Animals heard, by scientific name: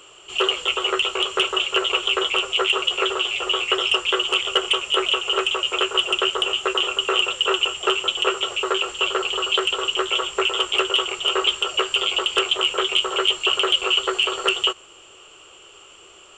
Boana faber, Dendropsophus minutus, Elachistocleis bicolor, Sphaenorhynchus surdus